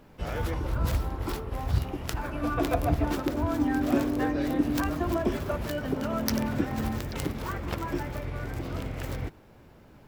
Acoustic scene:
residential area